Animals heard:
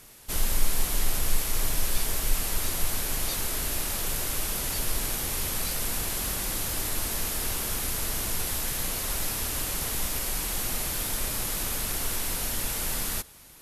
Hawaii Amakihi